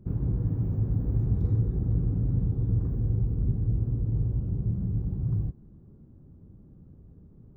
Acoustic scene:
car